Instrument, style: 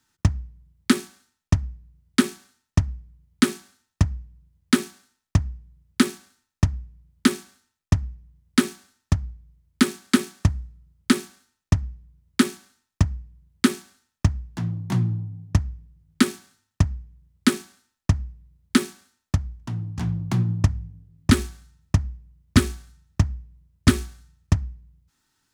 drum kit, rock